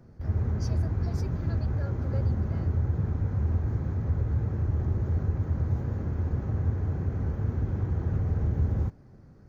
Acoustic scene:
car